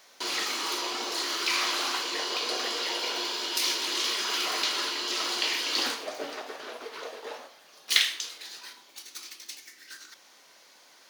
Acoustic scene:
restroom